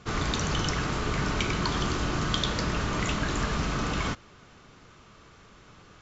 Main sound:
pump